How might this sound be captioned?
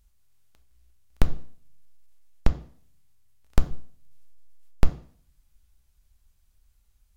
THIS IS NOT A PERFECT LOOP!it was sampled by me inserting a jack over and over into a Casio SK-5. I did the beats by ear, while listening to a metronome set to 100 BPM. it is extremely close though. you don't have to site me if you use this sample in your work, I don't care.